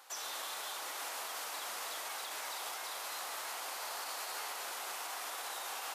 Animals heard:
Black-capped Chickadee, Ovenbird